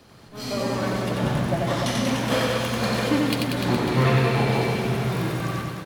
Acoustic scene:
crowded indoor